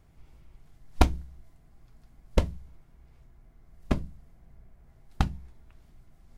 43 Ninho golpeado
audio de foley para animation